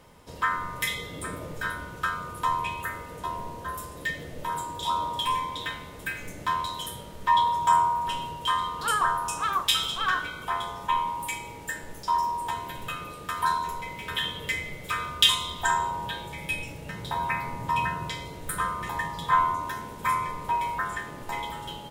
Suikinkutsu at Enko-ji
Suikinkutsu (Japanese sound/water-based garden ornament) in the Zen garden at Enko-ji in Kyoto, Japan. Recorded January 2014.